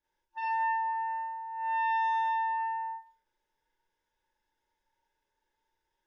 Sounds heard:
wind instrument and woodwind instrument, musical instrument, music